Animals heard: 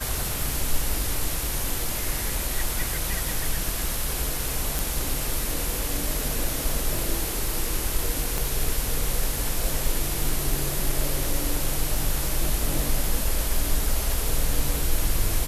Erckel's Francolin